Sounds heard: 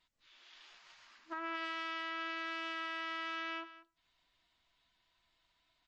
trumpet, brass instrument, musical instrument, music